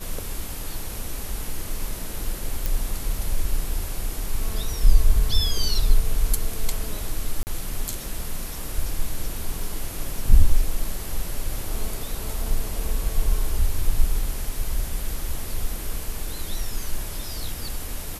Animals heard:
Eurasian Skylark, Hawaii Amakihi, Hawaiian Hawk, Japanese Bush Warbler